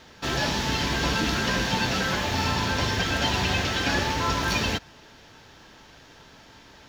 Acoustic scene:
park